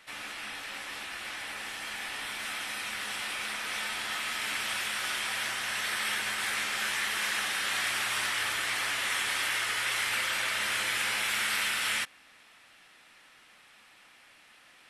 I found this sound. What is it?
22.07.2010: about 2.20 at night. the noise produced by the washing car on the Gorna Wilda street in Poznan. the sound recorded by my bedroom's window.